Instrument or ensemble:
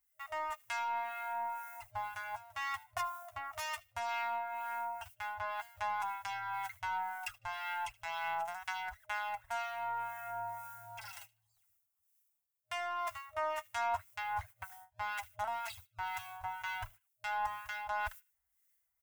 acoustic guitar